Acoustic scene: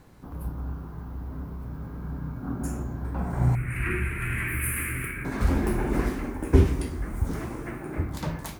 elevator